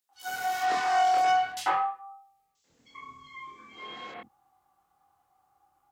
A rusty space hatch that closes. There were three sounds used to make this. Thanks for you sounds guys! Good night!